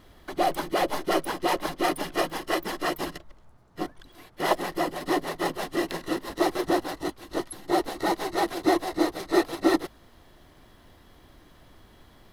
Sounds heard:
sawing, tools